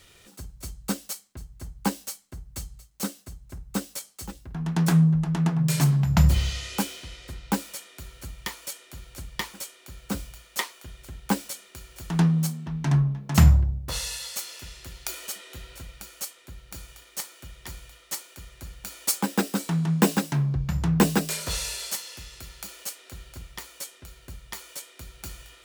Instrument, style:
drum kit, latin